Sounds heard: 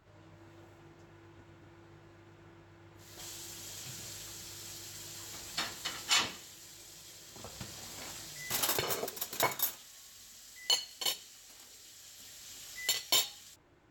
cutlery dishes, microwave, running water